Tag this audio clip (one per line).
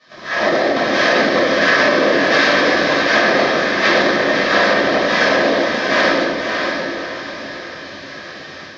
SFX
effect
step
foot
sound
walk
recording
FX
footstep
snow